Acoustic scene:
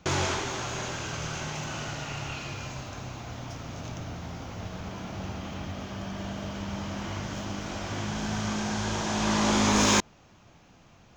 street